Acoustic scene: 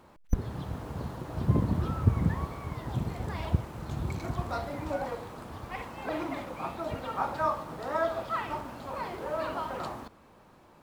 residential area